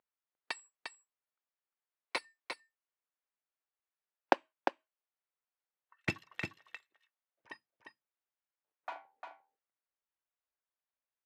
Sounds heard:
hammer, tools